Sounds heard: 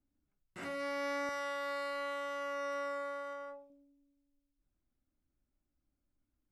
bowed string instrument, musical instrument, music